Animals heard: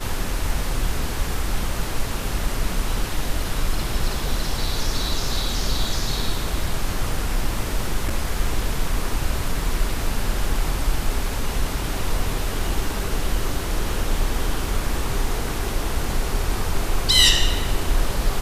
Blue Jay, Ovenbird